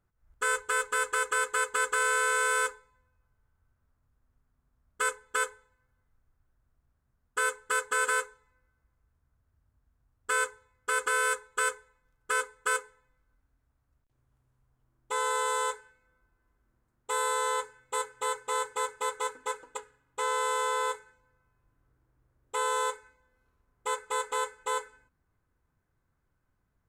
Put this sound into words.
Moto Guzzi 950 cm3. Äänimerkkejä ulkona vähän kauempana, erilaisia.
Paikka/Place: Suomi / Finland / Vihti
Aika/Date: 17.11.1991